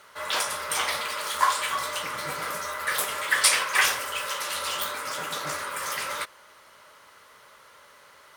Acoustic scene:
restroom